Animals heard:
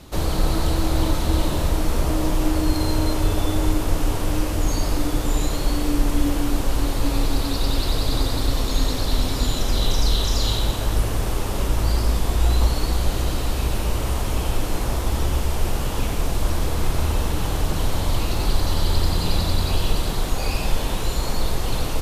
Black-capped Chickadee, Brown Creeper, Eastern Wood pewee, Ovenbird, Pine Warbler, Scarlet Tanager